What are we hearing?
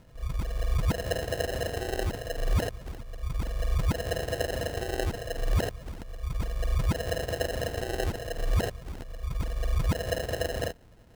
One in a small series of odd sounds created with some glitch effects and delays and filters. Once upon a time these were the sounds of a Rhodes but sadly those tones didn't make it. Some have some rhythmic elements and all should loop seamlessly.
experiment, noise